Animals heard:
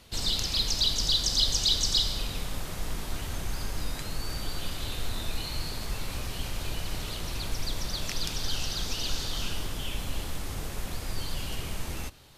Black-throated Blue Warbler, Eastern Wood pewee, Ovenbird, Red-eyed Vireo